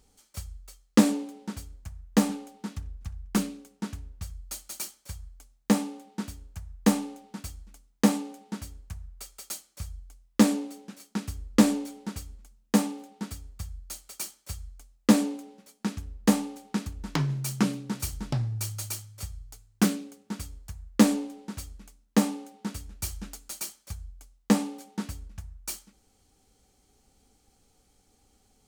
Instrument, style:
drum kit, neworleans